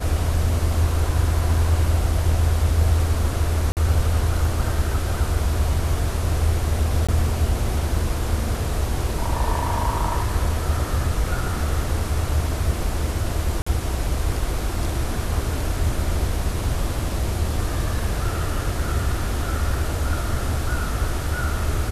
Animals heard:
American Crow, unidentified bird